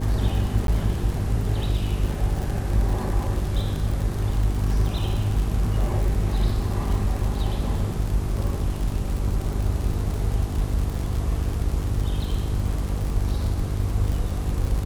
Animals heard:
Red-eyed Vireo